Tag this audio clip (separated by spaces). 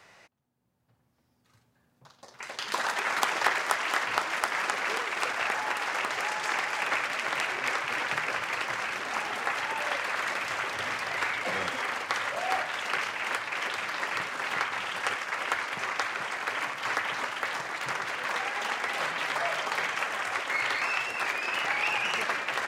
audience cheering enthusiastic applause